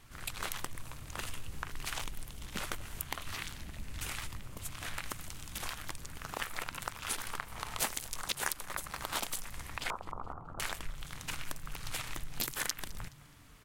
Sandal Gravel Walk
Walking on gravely trail with flip flop thong sandals. Distant waves on the black sand beach. Recorded on Maui (Hawaii).